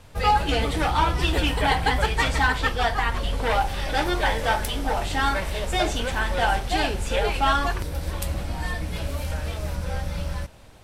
Boattrip on Li-river China
Recorded at a 5 hour during a trip on a boat on the Li-river.
Boat, China, Li-river